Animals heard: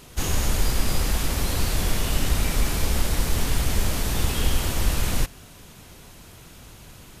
Black-and-white Warbler, Eastern Wood pewee, Red-eyed Vireo